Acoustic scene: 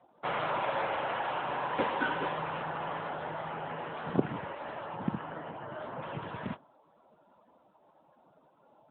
residential area